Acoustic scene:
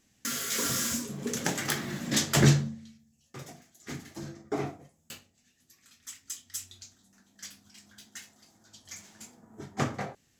restroom